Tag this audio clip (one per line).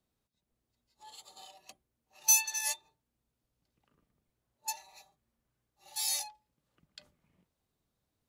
gate
fence
open
squeaky
close
iron
squeak
metal